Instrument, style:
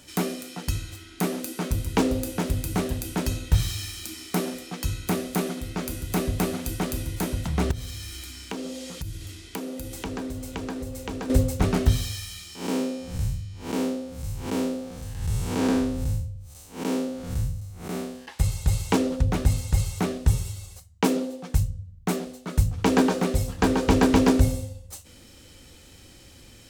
drum kit, funk